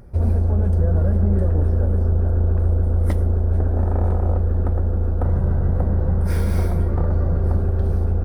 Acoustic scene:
car